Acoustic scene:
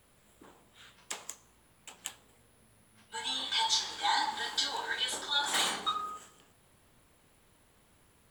elevator